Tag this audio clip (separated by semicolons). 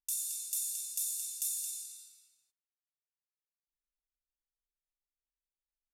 ride; drums; hats; loop; cymbal; percussion